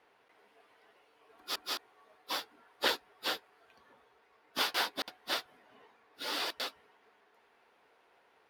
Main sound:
sniff